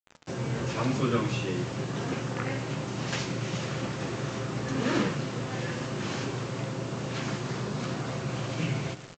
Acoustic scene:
crowded indoor